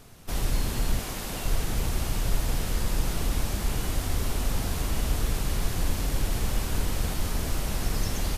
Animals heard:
Black-throated Green Warbler, Magnolia Warbler